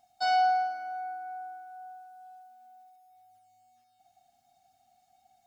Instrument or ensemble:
dan tranh